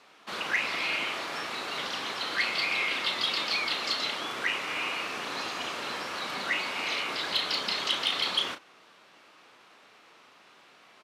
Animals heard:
Gray-backed Camaroptera